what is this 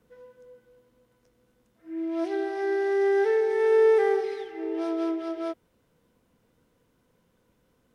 flute2 katarina rose
A flute clip from a song I made ages ago.
Behringer mic (not condenser), Adobe Audition DAW, m-audio interface
Post recording cropping and reverb done in fl studio
flute, goth